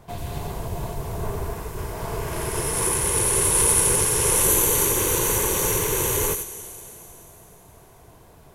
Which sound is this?
I'm proud of this single-track sample of myself making wind noises in my room with my AKG. I almost feel like I'm there, if that makes sense.
competition, element, human-sample, wind